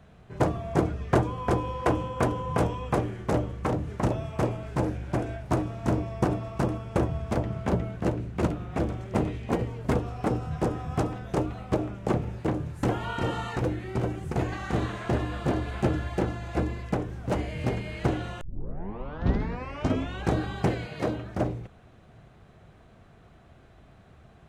Indigenous Peoples Performance @ Seattle MLK Day March
Central District, Seattle, WA
MLK Day March
2018-01-15
I believe it was a collective of Indigenous Peoples performing this music, though I would love more context/information if you have any to provide.
DPA 4060 Microphones (stereo pair, binaural) -> Sound Devices MixPre 3